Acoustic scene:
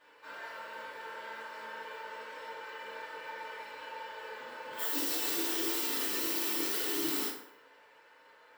restroom